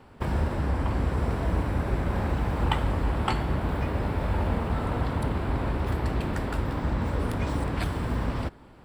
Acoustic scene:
residential area